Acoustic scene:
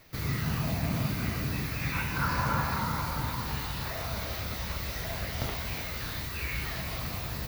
park